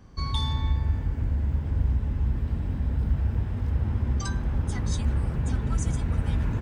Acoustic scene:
car